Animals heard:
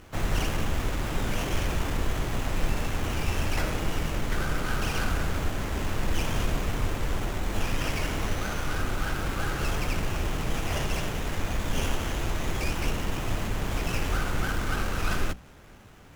American Crow, Black-and-white Warbler, Black-capped Chickadee, Black-throated Blue Warbler, Eastern Wood pewee, Red-eyed Vireo